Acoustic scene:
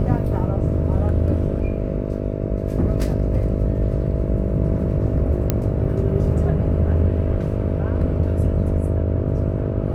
bus